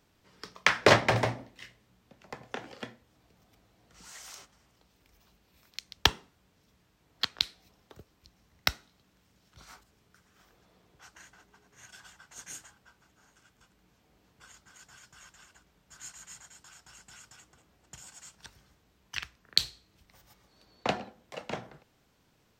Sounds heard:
cutlery dishes, keychain, light switch